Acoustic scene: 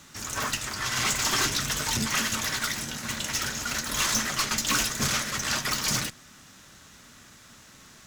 kitchen